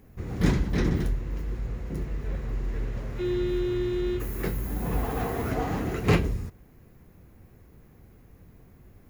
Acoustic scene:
bus